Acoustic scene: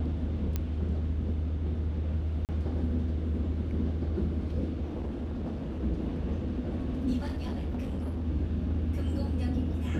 subway